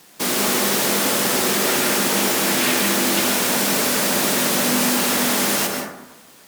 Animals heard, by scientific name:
Chorthippus eisentrauti